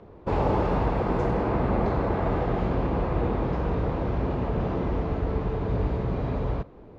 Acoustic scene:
subway station